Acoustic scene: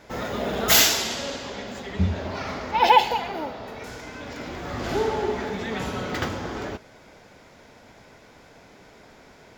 crowded indoor